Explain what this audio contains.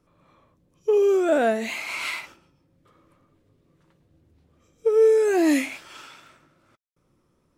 Bocejo/Efeito sonoro gravado nos estúdios de áudio da Universidade Anhembi Morumbi para a disciplina "Captação e Edição de áudio" do cruso de Rádio, Televisão e internet pelos estudantes: Bruna Bagnato, Gabriela Rodrigues, Michelle Voloszyn, Nicole Guedes, Ricardo Veglione e Sarah Mendes.
Trabalho orientado pelo Prof. Felipe Merker Castellani.